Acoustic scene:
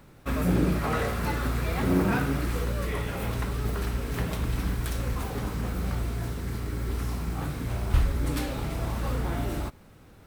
cafe